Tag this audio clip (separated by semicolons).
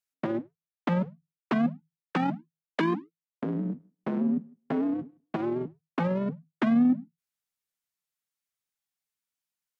8bit; aua; boo; enemy; fail; game; gaming; mario; ouch; push; ram; super; wrong